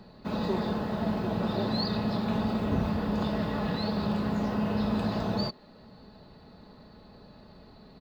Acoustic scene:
street